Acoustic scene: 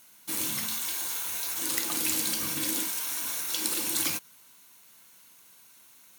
restroom